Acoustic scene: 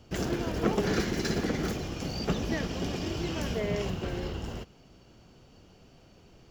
residential area